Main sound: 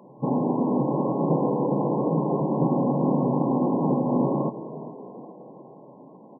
slide rail